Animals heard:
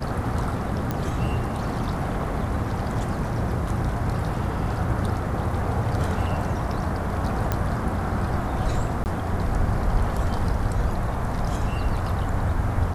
American Goldfinch, Common Grackle